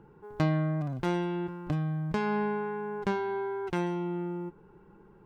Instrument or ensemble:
acoustic guitar